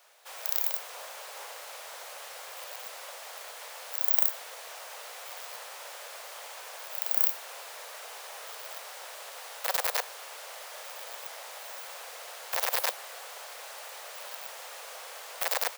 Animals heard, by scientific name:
Poecilimon chopardi